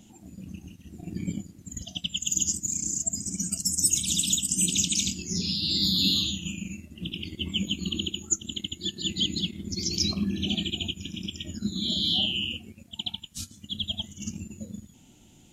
field recording of the birds in the garden during the early evening sunset. the birds chirping is accompanied by a distant hum of a remote plane which just happened around at that same time. Brno countryside, South Moravia, Czech Republic, Central Europe.
Recorded by Huawei Prime phone, which unfortunately makes some noise filtering itself.
Record date 02.06.2019